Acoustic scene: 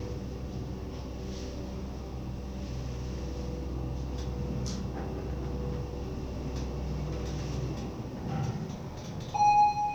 elevator